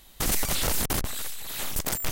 Glitch Element 17
Glitch production element sourced from an Audacity Databending session
databending, raw, data, glitch, production-element